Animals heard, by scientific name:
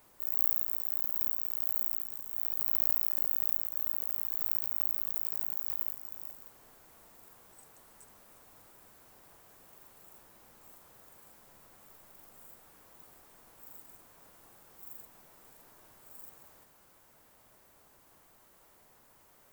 Stenobothrus rubicundulus